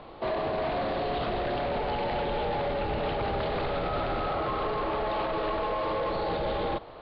Forest jungle nature dark Atmo
Ghost, Movie, Outdoor, Birds, nature, Strange, Fantasy, ambience